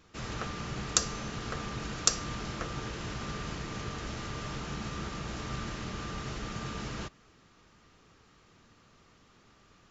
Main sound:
valve